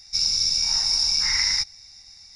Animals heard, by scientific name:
Boana albopunctata